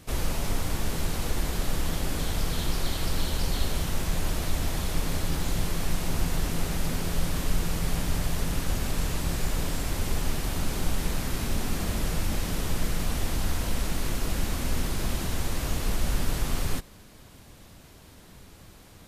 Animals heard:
Blackburnian Warbler, Ovenbird